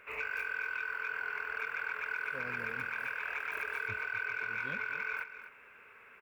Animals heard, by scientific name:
Gryllotalpa gryllotalpa